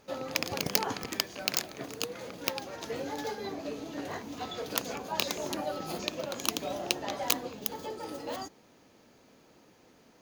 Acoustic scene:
crowded indoor